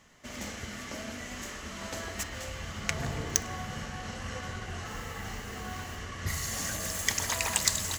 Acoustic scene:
restroom